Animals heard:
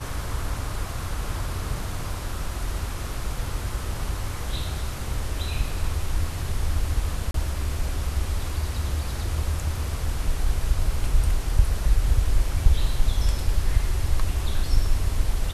Gray Catbird